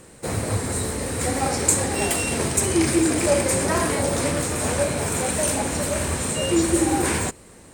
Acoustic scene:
subway station